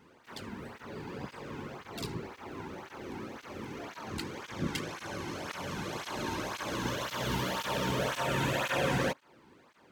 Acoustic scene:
street